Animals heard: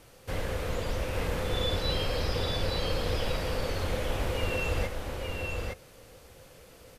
Hermit Thrush, Orange-crowned Warbler, Pacific-slope Flycatcher